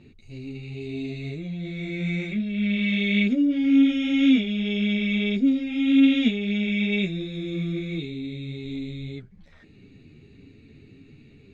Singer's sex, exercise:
male, arpeggios